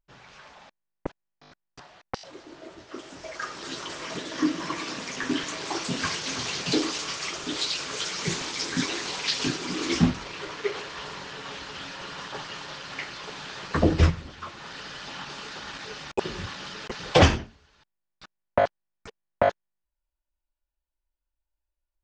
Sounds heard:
toilet flushing